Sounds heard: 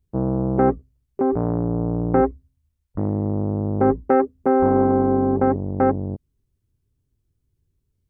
piano, keyboard (musical), musical instrument, music